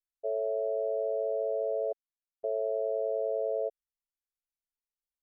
An equal tempered major chord followed by a chord with just intonation applied.